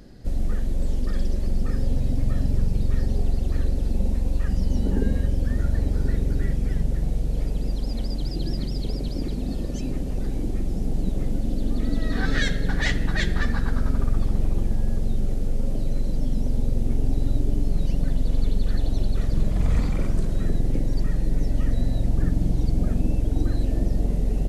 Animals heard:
Erckel's Francolin, Hawaii Amakihi